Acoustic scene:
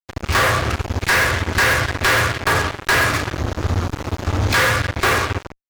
kitchen